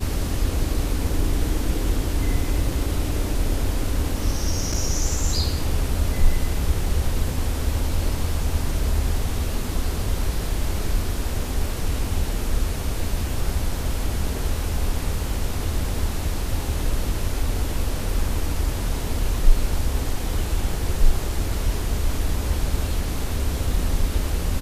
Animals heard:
Blue Jay, Northern Parula